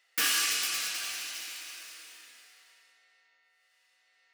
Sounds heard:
crash cymbal, hi-hat, cymbal, percussion, musical instrument, music